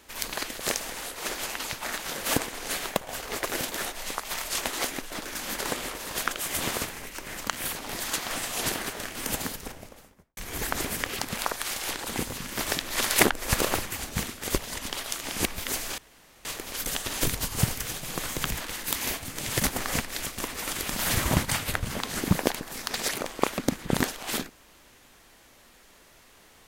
Paper Crinkle
Ambient scrunching of paper. Stereo Tascam DR-05
asmr, crinkle, crumple, crush, paper, stereo